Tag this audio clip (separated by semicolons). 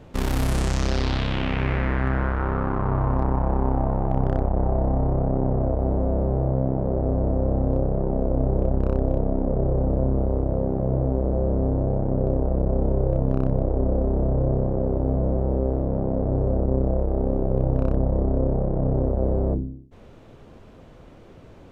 dave; sample; smith